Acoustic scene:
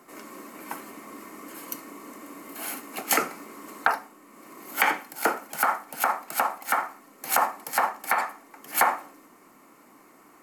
kitchen